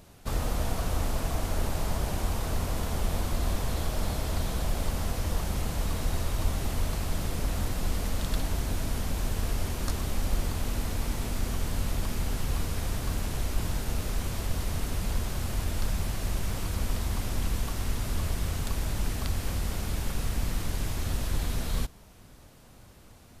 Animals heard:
Ovenbird